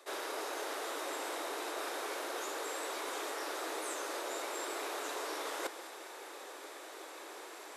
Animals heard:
Steely-vented Hummingbird